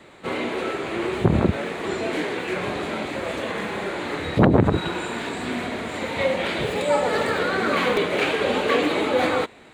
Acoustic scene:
subway station